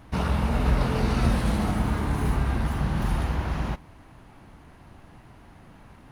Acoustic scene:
residential area